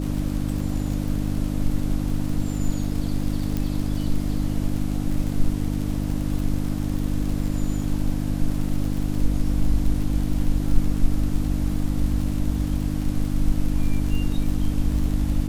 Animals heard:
Hermit Thrush, Ovenbird